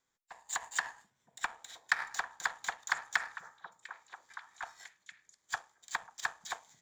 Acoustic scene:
kitchen